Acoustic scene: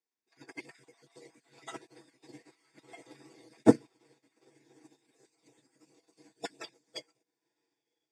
kitchen